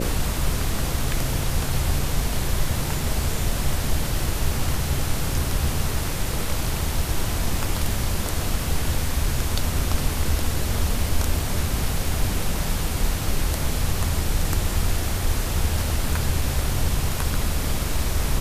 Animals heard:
Blackburnian Warbler